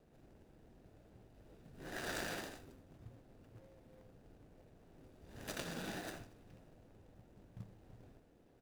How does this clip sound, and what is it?
Curtains being opened and closed
closing, opening, Curtains